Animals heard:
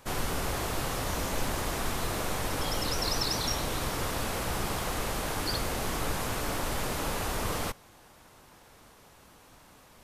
Dusky Flycatcher, MacGillivray's Warbler